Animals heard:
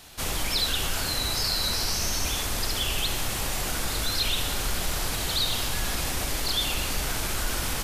Black-throated Blue Warbler, Red-eyed Vireo